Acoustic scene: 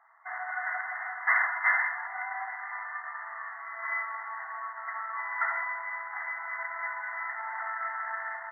cafe